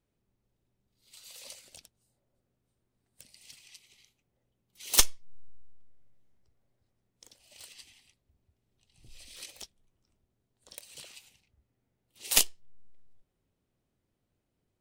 Medium tape measure drawn out and retracted. Two versions for retraction, slowly and letting go.
tool, measure